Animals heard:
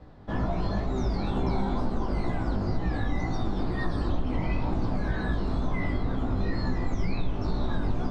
Rufous-collared Sparrow, Yellow-backed Oriole